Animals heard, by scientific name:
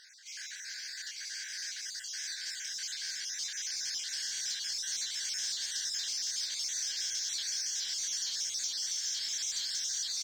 Neotibicen winnemanna